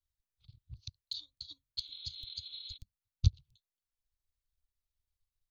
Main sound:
cough